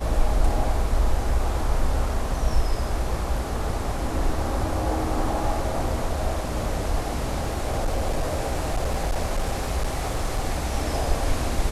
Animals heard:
Red-winged Blackbird